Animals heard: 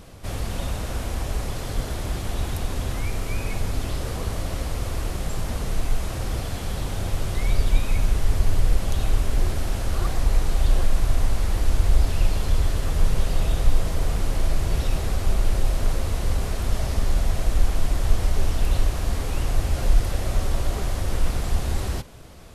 unidentified bird